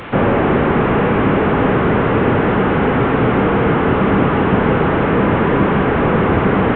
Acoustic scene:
subway station